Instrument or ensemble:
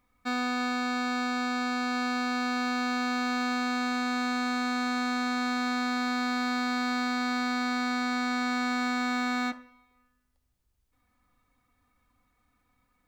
accordion